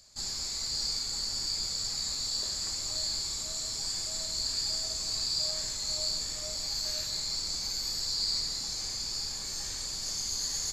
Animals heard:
Amazonian Pygmy-Owl, Tawny-bellied Screech-Owl